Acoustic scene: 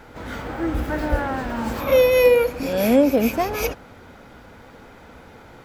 subway station